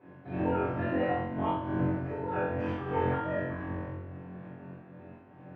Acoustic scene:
crowded indoor